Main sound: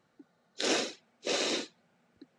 sniff